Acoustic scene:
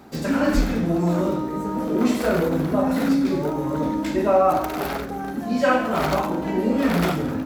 cafe